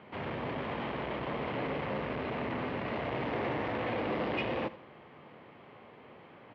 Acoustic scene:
street